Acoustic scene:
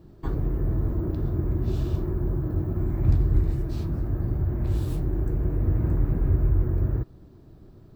car